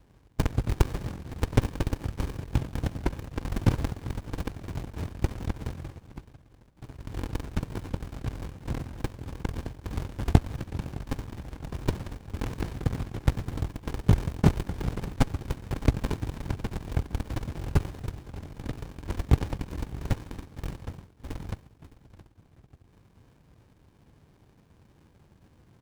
A hydrophone recording manipulated by granular synthesis.